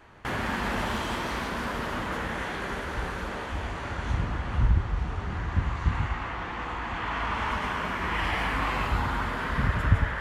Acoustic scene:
street